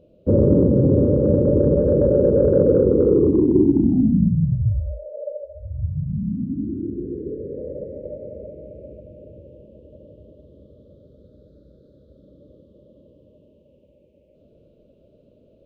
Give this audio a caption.
remix of "Eastern Whipbird 4X Slower" added by digifishmusic.
slow down, stereo fx, edit, delay, filter, reverb